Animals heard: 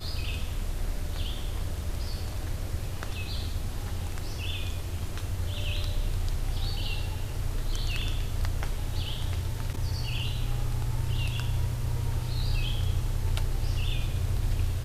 Red-eyed Vireo